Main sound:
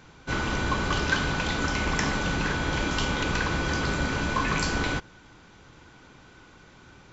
pump